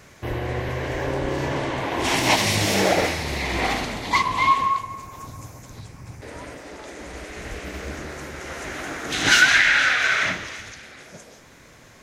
abrupt stopping car with squealing tyres on 'wet ground'. recorded: Nokia N8, datareduced, stereo but not coherent stereo.